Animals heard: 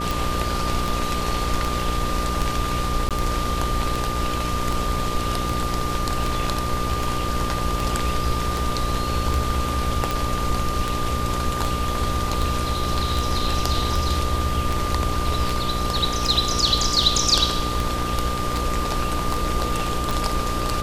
Eastern Wood pewee, Ovenbird